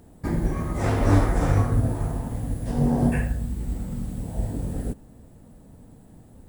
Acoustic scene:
elevator